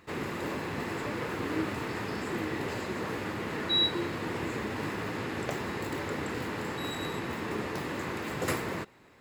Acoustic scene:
subway station